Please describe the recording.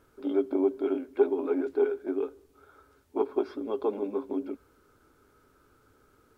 morning azan
Place: Bereske, Tatarstan, Russan Federaton.
Date: August 2012.
village, azan, human, nature, field-recording, voise